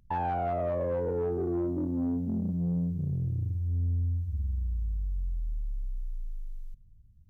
A series of sounds made using my wonderful Korg Monotron. These samples remind me of different science fiction sounds and sounds similar to the genre. I hope you like.
Electronic, Futuristic, Korg, Machine, Monotron, Space, Space-Machine